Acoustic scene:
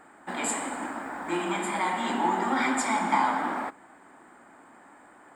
subway station